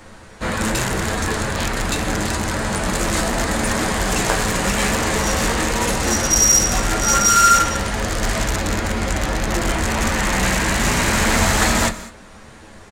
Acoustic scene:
residential area